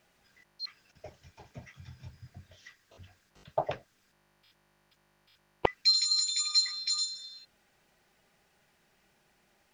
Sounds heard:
bell ringing, keyboard typing